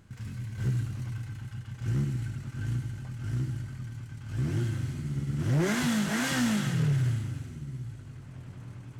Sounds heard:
motorcycle, accelerating and revving and vroom, motor vehicle (road), vehicle, engine